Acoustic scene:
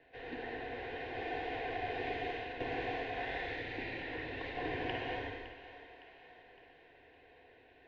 kitchen